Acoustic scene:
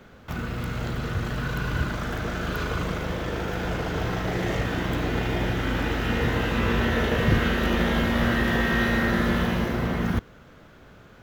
residential area